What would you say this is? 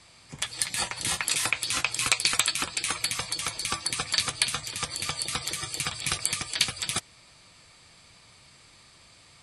A skinny balloon being pumped up using a small pump (similar to a bicycle pump). The sound is wheezy, squeaky, and there are some mechanical clicking components due to the mechanism of the pump.
Recorder: Olympus digital voice recorder.
Microphone: Sony ECM-MS907.